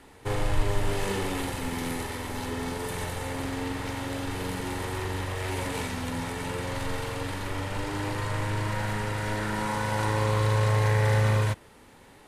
mowing the lawn,grass,mower,lawn mower
mowing the lawn,grass, engine,
spring cleaning, mower,lawn mower